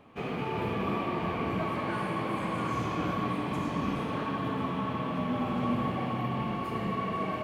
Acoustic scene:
subway station